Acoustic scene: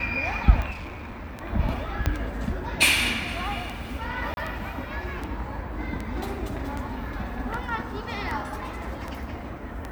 park